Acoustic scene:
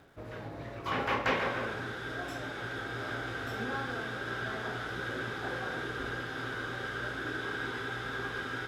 cafe